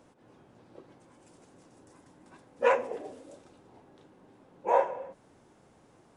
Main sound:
dog bark